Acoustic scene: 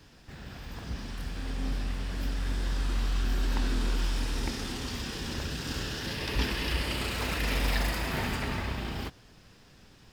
residential area